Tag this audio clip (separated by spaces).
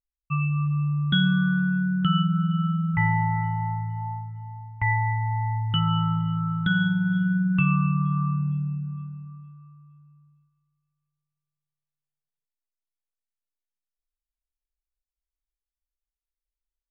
bell bells school ring school-bell ringing